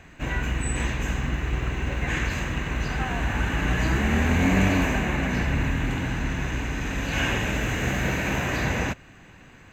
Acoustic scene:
residential area